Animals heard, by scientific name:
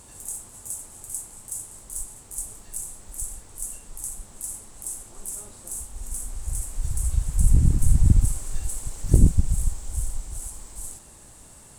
Yoyetta robertsonae